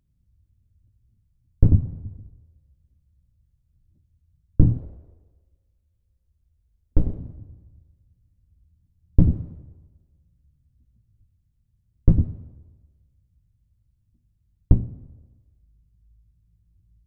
Wood Hit 01 Under Water
The file name itself is labeled with the preset I used.
Original Clip > Trash 2.
bang, percussion, scary, trashed